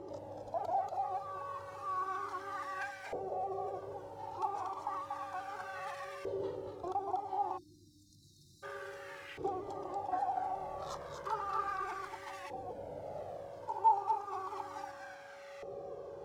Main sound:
mosquito